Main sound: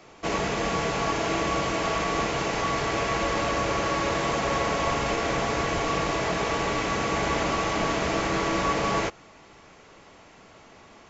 fan